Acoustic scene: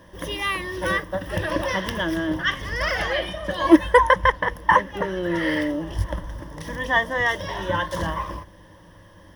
park